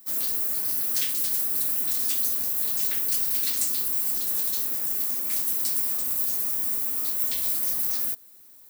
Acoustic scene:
restroom